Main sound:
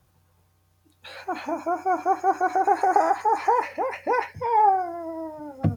laughter